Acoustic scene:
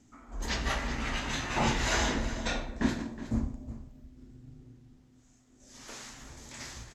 elevator